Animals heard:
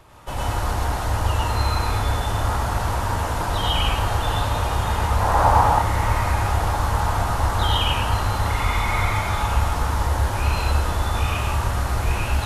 Black-capped Chickadee, Yellow-throated Vireo